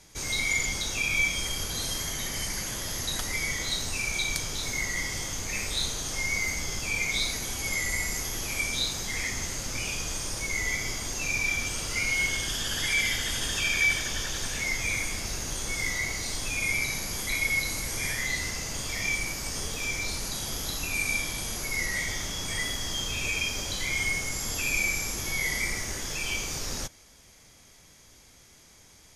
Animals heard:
Amazonian Grosbeak, Amazonian Motmot, Black-faced Antthrush, Cinnamon-throated Woodcreeper, Hauxwell's Thrush